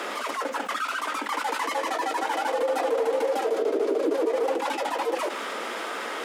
bln rub lng 03
Rubbing a balloon with the hands. This is a cropping of a sounds from pitx's "Globo" balloon samples. Normalized in ReZound. The original description: "It's the sound of a balloon flonded with the hand. Recorded with Shure 16A plugged in the PC. Sonido de un globo cuando se le pasa la mano por encima. Grabado con un micrófono Shure 16A enchufado en el PC."